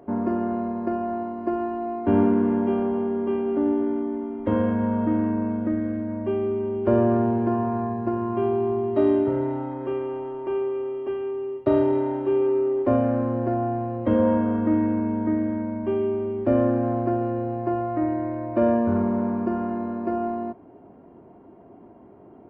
piano loop 220727
A piano loop
music, piano